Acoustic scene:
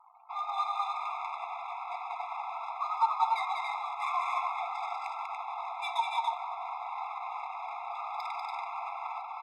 residential area